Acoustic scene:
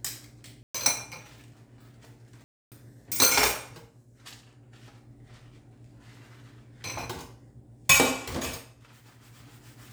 kitchen